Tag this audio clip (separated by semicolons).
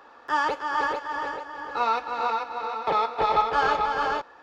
synth; pad